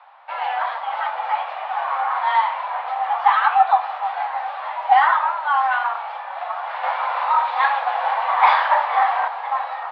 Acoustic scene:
crowded indoor